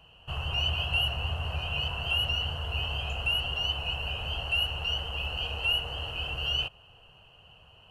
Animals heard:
Northern Cardinal